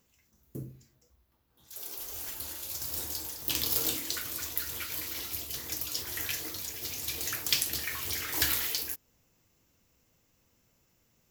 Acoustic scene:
restroom